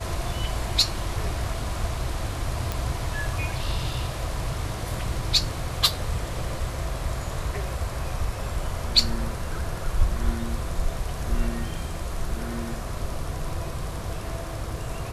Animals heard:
Red-winged Blackbird, Wood Thrush